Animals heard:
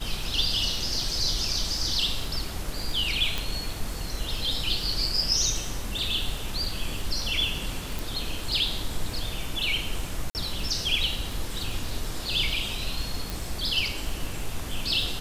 Black-throated Blue Warbler, Eastern Wood pewee, Ovenbird, Red-eyed Vireo